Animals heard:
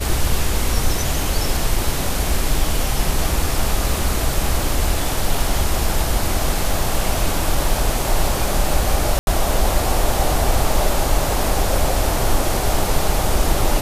Brown Creeper